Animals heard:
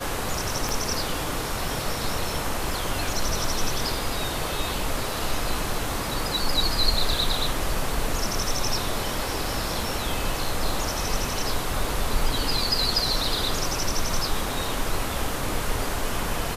Mountain Chickadee, Mountain Quail, Red-breasted Nuthatch, Yellow-rumped Warbler